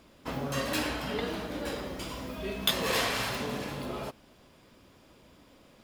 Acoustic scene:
crowded indoor